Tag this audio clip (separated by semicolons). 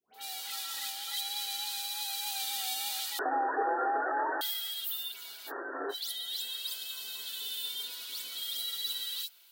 electrical; electronic; electronica; experimental; noise